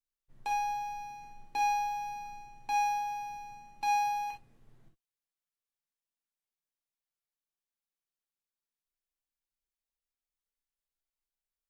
recording of a school bell
bell, school, school-bell